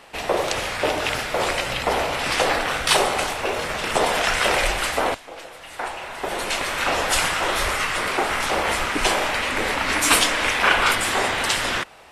high-heels 100510
10.05.2010: about 23.30. High-heels sound. A little underground on the Towarowa street, near of the Drweckich Park, Wilda district, Poznan, Poland.
more on:
poznan, woman, underground, field-recording, night, high-heels, steps